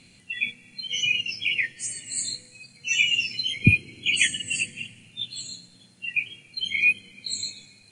Birds in Lincoln Nebraska at 6 am on 4 23 2016
The sounds of birds at 6 a.m. on a spring morning in Lincoln, Nebraska, USA